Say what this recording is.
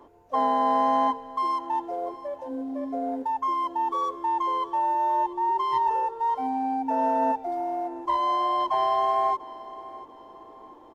These are songs played on the steamboat Natchez's calliope.